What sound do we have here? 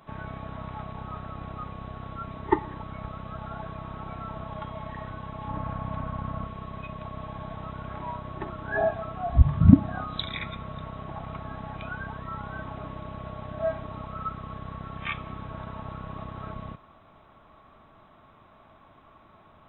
alien female and animals voices modulations and sound effects 01
alien female and animals voices modulations and sound effects fragment 01
electronic algorithmic sonic objects
alien, alien-female, alien-voice-modulation